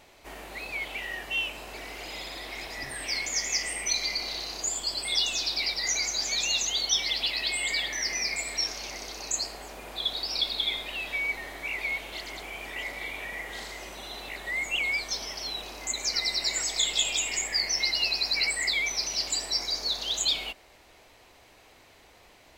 scottish morning 02
This recording was done on the 31st of May 1999 on Drummond Hill, Perthshire, Scotland, starting at 4 am, using the Sennheiser MKE 66 plus a Sony TCD-D7 DAT recorder with the SBM-1 device.
It was a sunny morning.
This is track 2.
If you download all of these tracks in the right order, you are able to burn a very relaxing CD.
field-recording, nature, birds, scotland, morning, dawnchorus, birdsong, countryside